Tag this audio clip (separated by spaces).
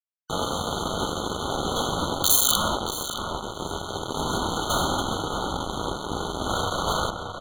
door garage opening